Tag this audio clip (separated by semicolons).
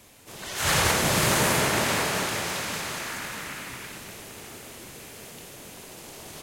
bay; beach; crashing; ocean; waves